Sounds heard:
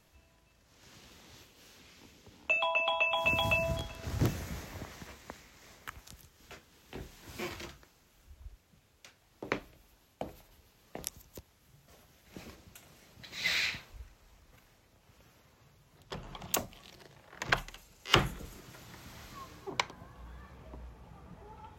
footsteps, phone ringing, window open close